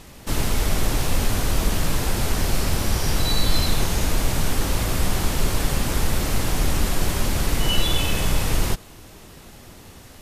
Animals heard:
Black-throated Green Warbler, Hermit Thrush